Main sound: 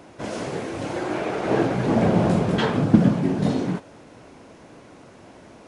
ship or boat